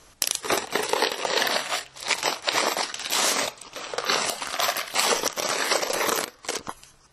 bottle of coins
Shaking a water bottle filled
to the brim with coins.